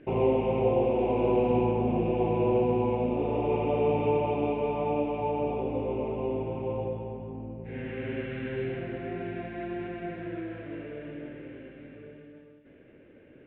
Musica de ambiente
Audio, Clase, Tarea